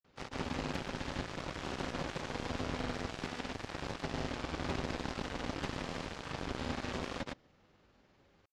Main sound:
slide rail